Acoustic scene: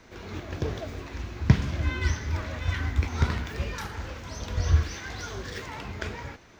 park